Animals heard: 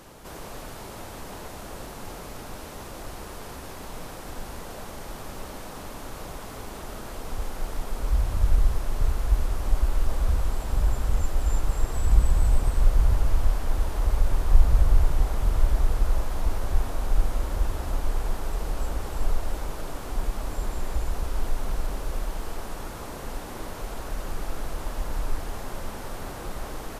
Golden-crowned Kinglet